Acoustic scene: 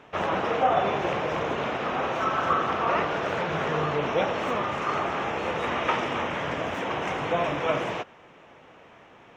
subway station